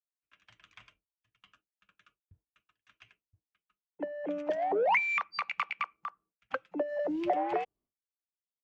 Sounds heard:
keyboard typing, phone ringing